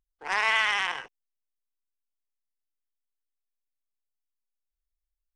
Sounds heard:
meow, cat, domestic animals and pets, animal